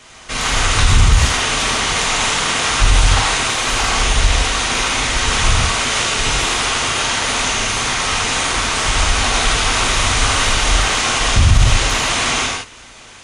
rain rain rain rain - 2008 05 04
Recording I made of a heavy rain shower on the roof of our conservatory on 04 May, 2008. Occasional garden birdsong and street sounds can also be heard in the background.
exterior, heavy-rain, rain, shower, sound-recording, weather